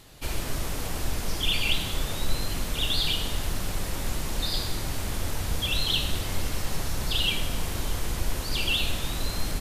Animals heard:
Eastern Wood pewee, Red-eyed Vireo